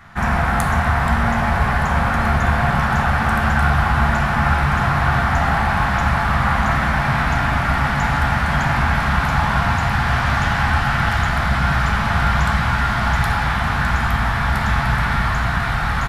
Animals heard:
Northern Cardinal